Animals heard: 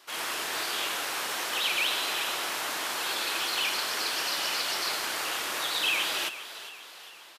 Ovenbird, Red-eyed Vireo